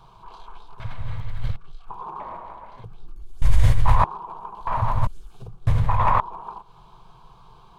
LucieMénétrier 2013 Pitter Patter
I changed the speed of a recording and added Echo and Wahwah to make it sound like hearbeats. (These sounds are extracted from personal recordings)